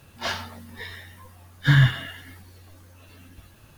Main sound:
sigh